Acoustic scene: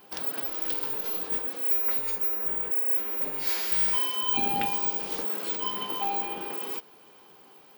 bus